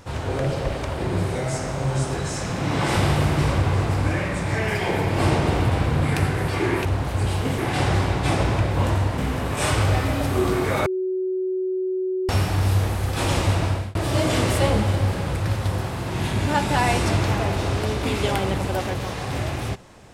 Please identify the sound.
cinema corredor
Áudio do som ambiente de um corredor de acesso a sala de cinema, gravado pelo microfone "Tascam dr-40" para a disciplina de Captação e Edição de Áudio do curso Rádio, TV e Internet, Universidade Anhembi Morumbi. São Paulo-SP. Brasil.
sound, ambient, movie-theater, effect, ambience, soundscape